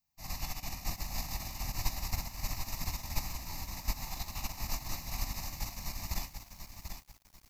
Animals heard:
Red-eyed Vireo